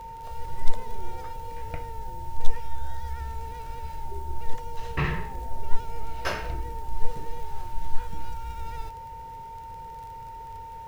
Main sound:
mosquito